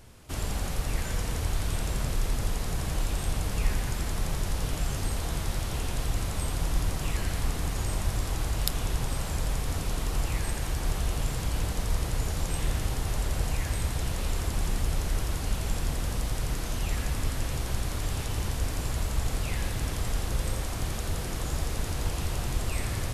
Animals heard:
unidentified bird